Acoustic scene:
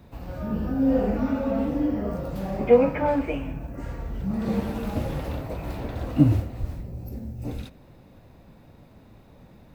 elevator